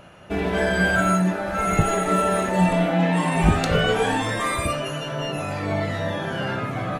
minutes before starting concert by Macau Chinesse Orchestra